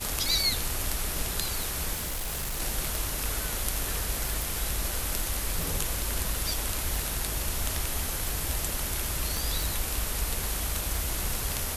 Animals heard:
Hawaii Amakihi